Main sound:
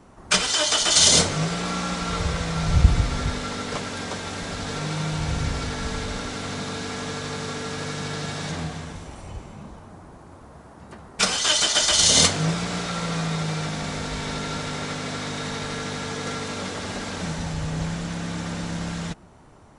doorbell